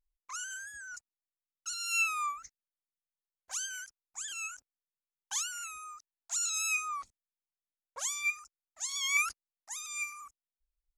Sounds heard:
meow, cat, domestic animals and pets, animal